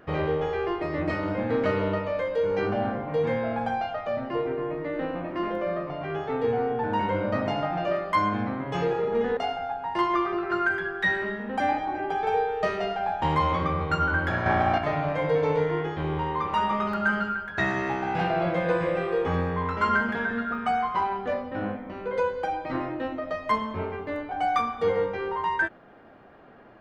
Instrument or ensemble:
solo piano